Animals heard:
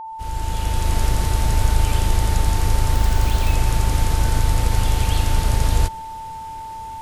Red-eyed Vireo